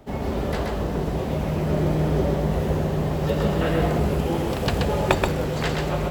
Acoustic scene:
street